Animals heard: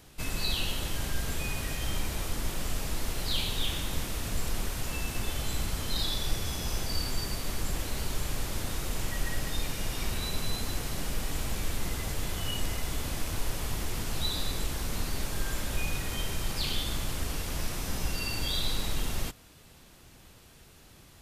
Black-throated Green Warbler, Blue-headed Vireo, Hermit Thrush